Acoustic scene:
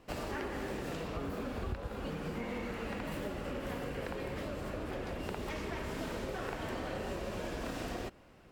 crowded indoor